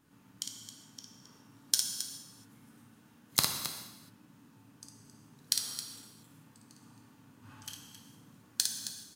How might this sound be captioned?
Flipping knife
Knife being flipped opened and closed
knife, open